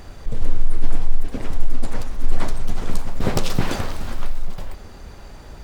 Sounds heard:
livestock and farm animals and working animals, animal